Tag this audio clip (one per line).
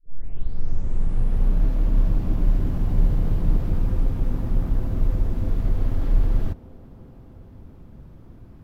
synthesized
ambient
storm
wind
night-time